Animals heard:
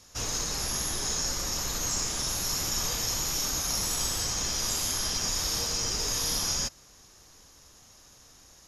Amazonian Motmot